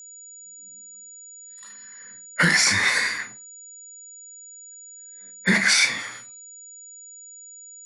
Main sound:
sneeze